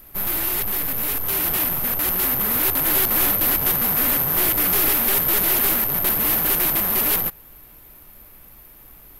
A small collection of audio clips produced on Knoppix Linux system.
I've been doodling with sounds for about 4-5 yrs. I'm no professional, just a semi-weird guy that likes to make weird sounds! LOL!